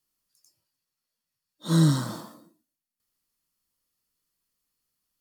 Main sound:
sigh